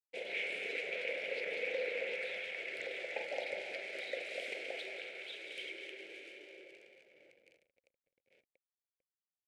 CR VampireStaked
Vampire staking sequence - vampire melts into goo
melt, sizzle, vampire